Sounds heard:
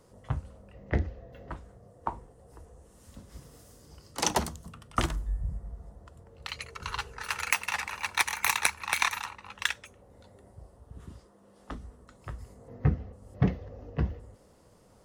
footsteps, keychain, window open close